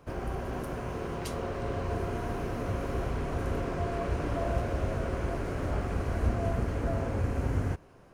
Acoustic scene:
subway